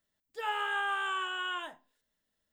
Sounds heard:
screaming, shout, human voice